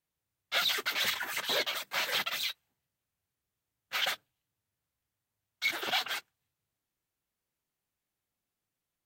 Sat in the back seat of a SUV with rubber floor mats when it had been raining. This tremendously annoying squeak happened, and so when we got to where we were going I recorded several on my Samsung phone.
floormat, noise, rubber, squeak